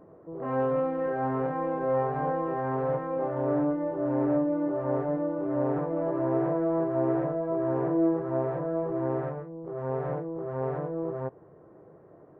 horns main theme
riff, electronica, soundscape, synth